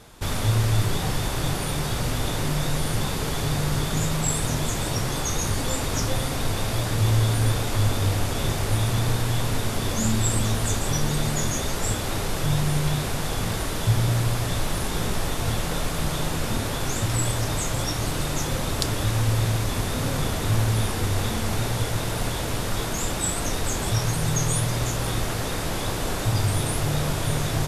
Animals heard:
Chestnut-capped Brushfinch